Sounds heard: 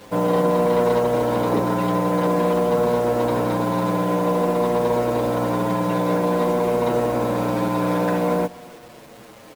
engine